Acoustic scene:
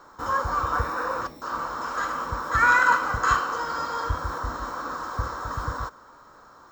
park